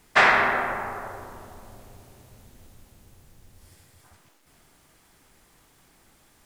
ambix reverb created with a cap gun in a silo recorded in AmbiX on a zoom H3-vr
Reverb, Impulse, B-format, Response, Ambisonic, AmbiX, IR